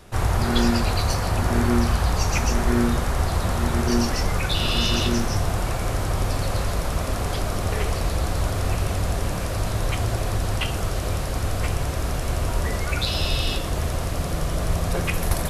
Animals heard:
American Goldfinch, Red-winged Blackbird